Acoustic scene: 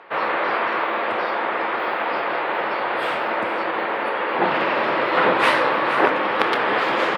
bus